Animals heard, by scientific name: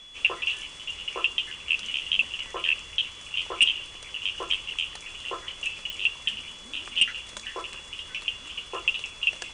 Boana bischoffi, Boana faber, Sphaenorhynchus surdus